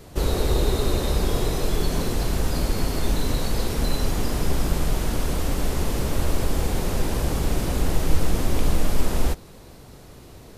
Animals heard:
Winter Wren